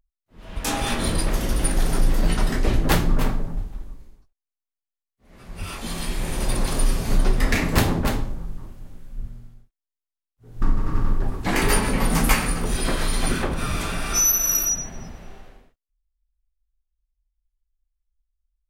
Elevator Doors 1
Despite how new the elevators are, they still squeak and creak whenever they open or close. No mechanical elevator doors are perfect. However, it does conveniently remind everyone that the elevator does open and close. So that's a good thing!
(Recorded using a Zoom H1 recorder, mixed in Cakewalk by Bandlab)
Clang, Close, Creak, Door, Elevator, Mechanical, Metal, Open, Squeak